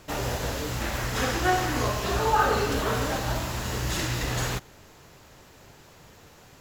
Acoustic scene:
restaurant